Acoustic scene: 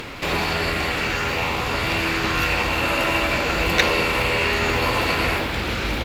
residential area